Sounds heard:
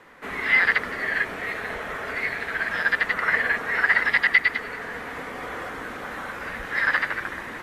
frog, wild animals, animal